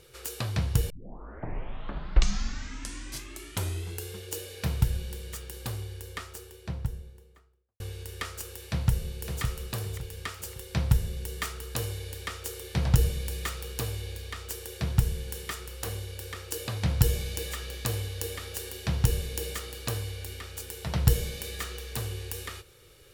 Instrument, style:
drum kit, latin